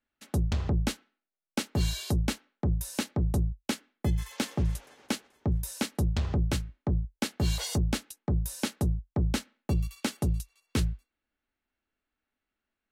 Drum And Bass drum loop extracted from an Ableton project that I chose to discontinue. No fancy effects, just a simple drum pattern with some elements.